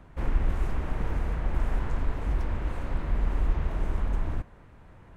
Stadt - Winter, Morgen, Straße
Urban ambience recorded in winter, in the morning hours on a street in Berlin
ambience, Berlin, field-recording, morning, street, winter